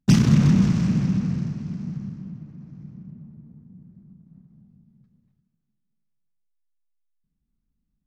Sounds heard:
boom, explosion